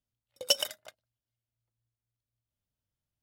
Ice Into Martini Shaker FF295
Dropping ice into martini shaker, ice hitting metal